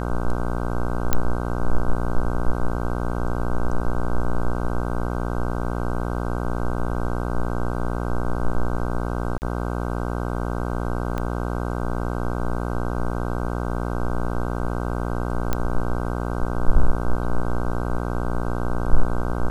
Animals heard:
Hawaiian Petrel